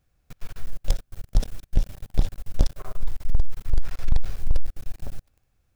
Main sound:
mosquito